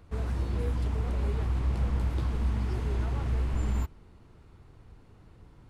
Traffic in Rome
Rome has beautiful places but is also a noisy city. Traffic sounds echoes all over Rome, making a pin-pon match on the stone walls.
Roma tiene lugares preciosos pero es también una ciudad ruidosa. El sonido del tráfico se repite en toda Roma, como si de una partida de pin-pon en sus muros de piedra se tratara.
Recorder: TASCAM DR40
Internal mics
handheld-recorder, Roma, Landscape, dr40, travel, Traffic, Trafico, Rome, Ruido, Coches, Field-recording, tascam, City, Cars